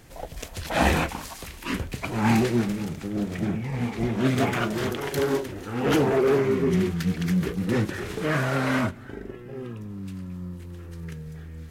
Karhut murisevat / A couple of bears growling, brown bear
Pari karhua ärhentelee ja murisee.
Paikka/Place: Suomi / Finland / Ähtäri (eläinpuisto)
Aika/Date: 06.05.1975